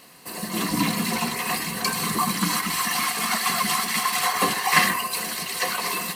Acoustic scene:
kitchen